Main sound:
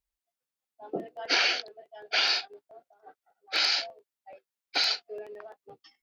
sniff